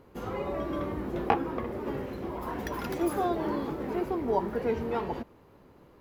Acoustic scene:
crowded indoor